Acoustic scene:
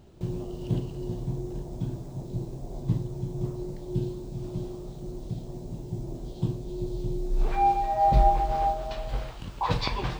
elevator